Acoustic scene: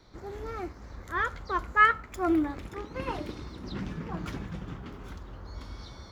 park